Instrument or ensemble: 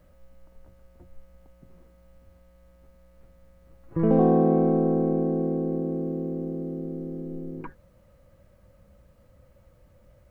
electric guitar